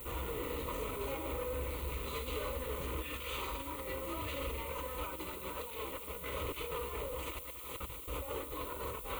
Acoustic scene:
crowded indoor